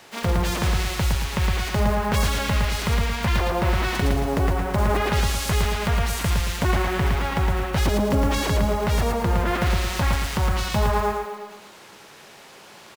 first loop mad in fl studio
studio, techno, fl